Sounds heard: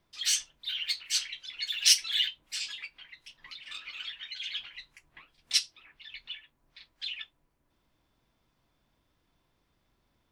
chirp and tweet, bird vocalization and bird call and bird song, bird, wild animals, animal